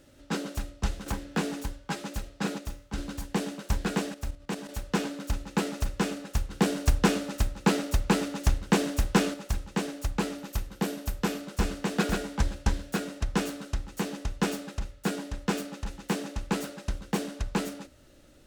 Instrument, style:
drum kit, country